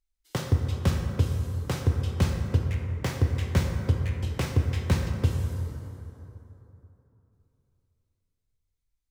Chilly Billy 90BPM
A chilling drum loop perfect for modern zouk music. Made with FL Studio (90 BPM).